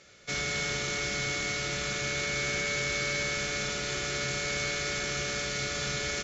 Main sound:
pump